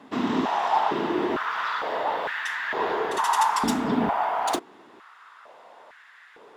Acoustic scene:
park